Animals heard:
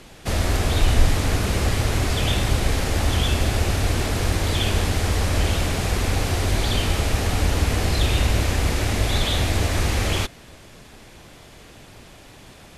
Red-eyed Vireo